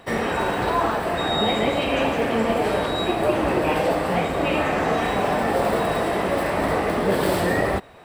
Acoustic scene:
subway station